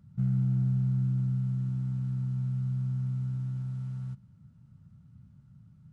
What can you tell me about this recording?
acoustic guitar lofi
lofi, acoustic, guitar